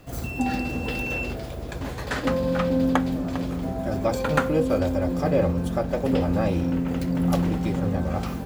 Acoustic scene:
restaurant